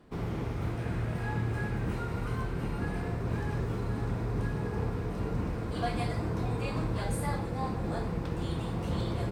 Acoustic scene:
subway